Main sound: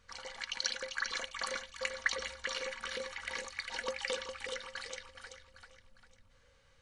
drip